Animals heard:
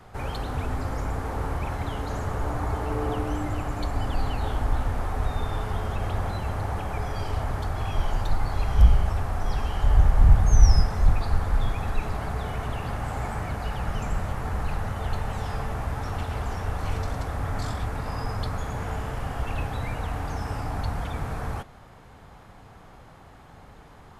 Baltimore Oriole, Blue Jay, Common Grackle, Gray Catbird, Red-winged Blackbird